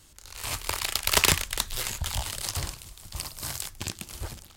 Multiple cracks 3
Some gruesome squelches, heavy impacts and random bits of foley that have been lying around.
blood, foley, gore, splat, vegtables, violent